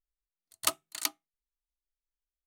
Desk Lamp - Chain Pull (Medium)
This is the sound of a desk lamp chain being pulled at a medium speed.
- PAS
Chain, Click, Lamp